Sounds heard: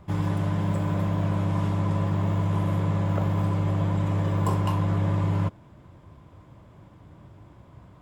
microwave